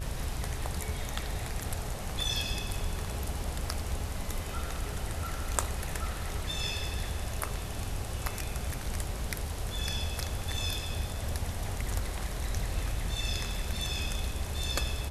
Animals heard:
American Crow, Blue Jay, Northern Cardinal